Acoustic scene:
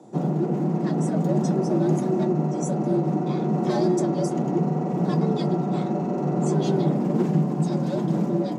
bus